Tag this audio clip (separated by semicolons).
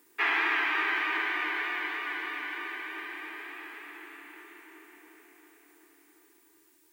effects; FX; Gameaudio; indiegame; SFX; sound-desing; Sounds